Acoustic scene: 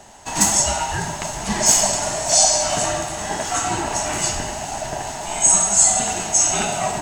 subway station